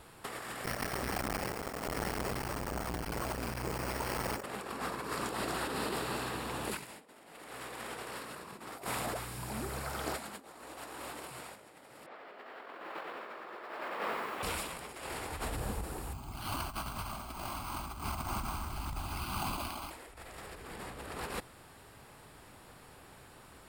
AMB Gerakas Beach Zakynthos
Seashore ambience. Medium ocenwaves.
Voices and motor boats in distance.